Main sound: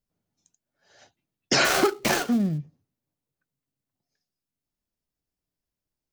cough